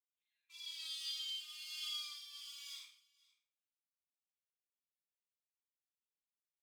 abnormal scream
666moviescreams, abnormal, funny, scream, stupid